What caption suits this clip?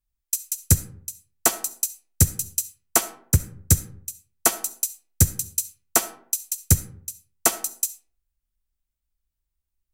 SMG Loop Drum Kit 1 Mixed 80 BPM 0099
drumloop, kick-hat-snare